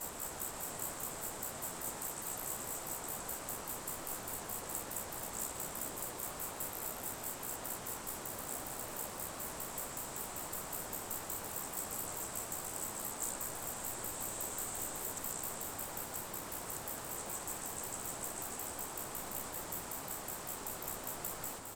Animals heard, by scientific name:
Arcyptera fusca